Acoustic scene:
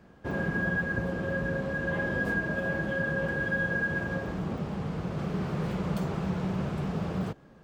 subway station